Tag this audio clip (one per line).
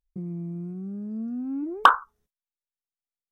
Cortinilla
Sound
Samples